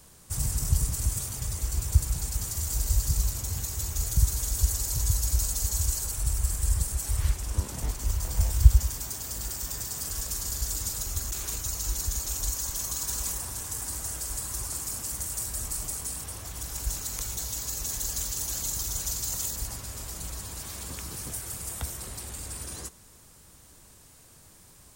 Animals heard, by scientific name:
Gomphocerippus rufus